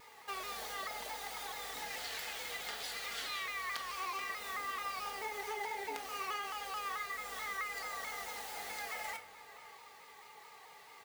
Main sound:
mosquito